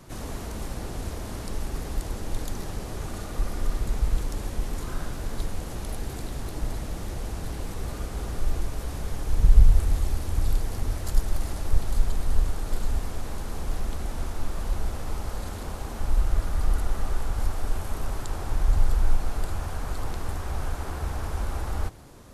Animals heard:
Red-bellied Woodpecker, unidentified bird